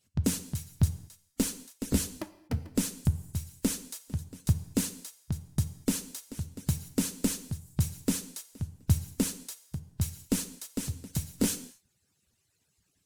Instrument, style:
drum kit, jazz